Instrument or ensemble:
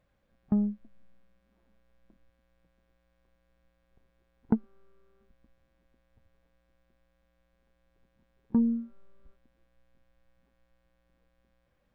electric guitar